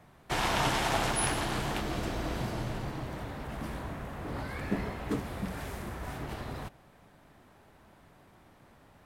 house door opens, exit outdoors, house door closes. car arrives. car door. recorded with zoom h2n and slightly edited with audacity. location: Riihimaki, Finland date: may 2015